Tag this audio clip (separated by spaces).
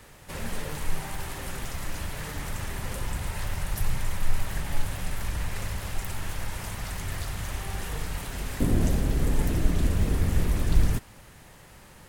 rain rainstorm storm thunderstorm